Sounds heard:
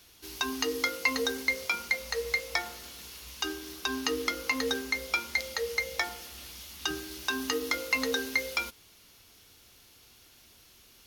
phone ringing, running water